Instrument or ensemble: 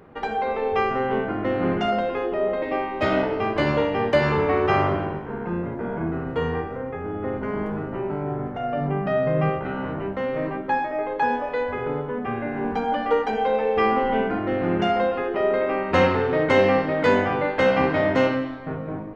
solo piano